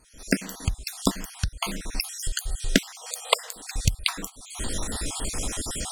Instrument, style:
drum kit, funk